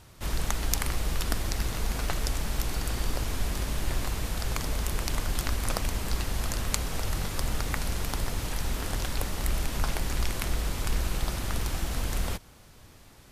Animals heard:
Black-throated Green Warbler